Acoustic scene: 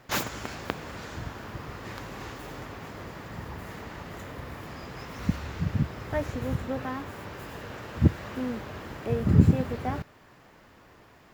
residential area